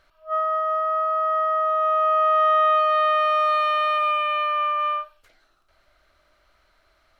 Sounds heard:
wind instrument and woodwind instrument, musical instrument, music